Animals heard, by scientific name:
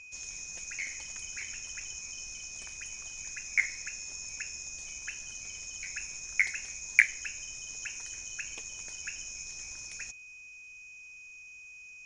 Leptodactylus podicipinus, Pithecopus azureus